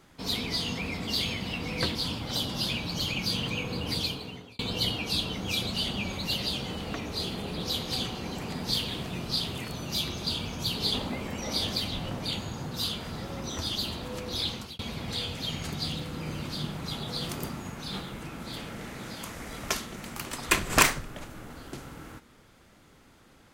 Birds From A Balcony At Sunrise In Denton Texas [032912]
This audio was recorded from my balcony in downtown Denton, Texas near the University of North Texas at 6:30AM in the morning, just after the sun had risen. All sorts of birds can be heard in the nearby trees. A car drives by in the distance, splashing through a puddle, and at the close of the recording, I walk inside, shut the door, and turn off the Sony ICD-UX512 Voice Recorder.